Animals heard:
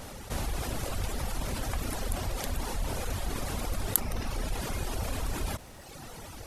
Canada Goose